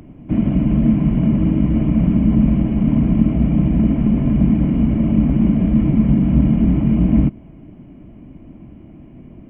Kettle Boiling Contact Mic Recording 2 (Geofon)
Recording of a kettle boiling. Recorded with a LOM Geofon contact microphone into a Sony PCM-A10.
PCM-A10, ambience, ambient, appliances, boil, boiling, bubbles, contact-mic, contact-mircorphone, geofon, hot, lom, recording, sony, water